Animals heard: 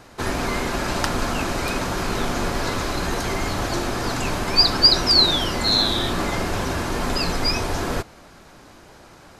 Rufous-collared Sparrow, Yellow-backed Oriole